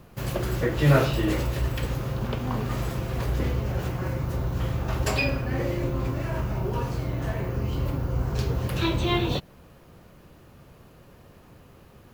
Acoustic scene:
crowded indoor